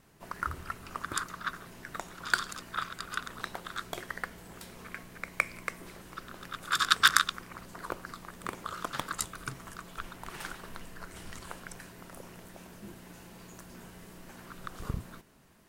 Cats eating dry food in the kitchen.
cats, chewing, crunching, eating